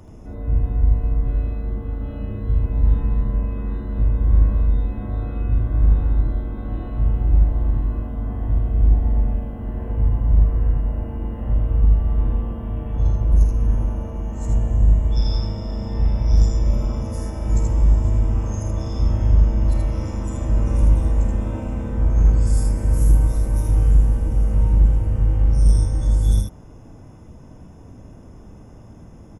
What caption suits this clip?
Hypnotic Heartbeat Atmosphere (Freqman Cliche Hypnotic)
A very long atmosphere containing a heartbeat I synthesized from scratch. There's the heartbeat, then three loooong pads that lead up to the part where I used freqman's Cliche Hypnotizing sample. I HP-filtered the hell out of that thing, then put delay on it, rearranged it by reversing parts and I stretched it out some. At the end I tried to make two heartbeats at one time, didn't really work, I just got really low bass distortion... Anyways, This is a long one (+2:00!) Addition to my "Detailed Soundscapes" Pack.
remix, long, new-age, mellow, heartbeat, track, electronica, atmosphere, pad, ambient, electric, effects, sphere